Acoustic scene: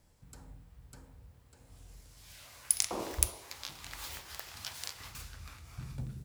elevator